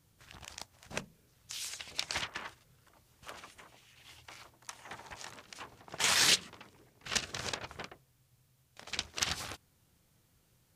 hojas de papel pasando. Sheets